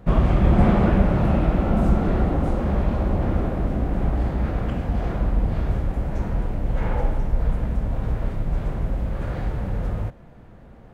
ambience Vienna underground station train leave people walk
Ambience recording of an underground station in Vienna. A train leaves the station and people are walking around.
Recorded with the Zoom H4n.
ambience, atmosphere, field-recording, leave, metro, people, station, subway, train, underground, walk